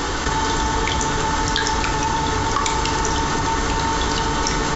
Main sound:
pump